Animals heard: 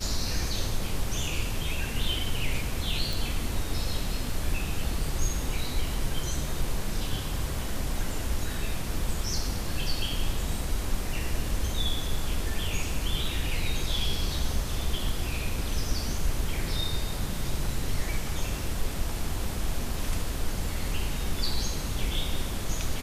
Black-throated Blue Warbler, Blackburnian Warbler, Red-eyed Vireo, Scarlet Tanager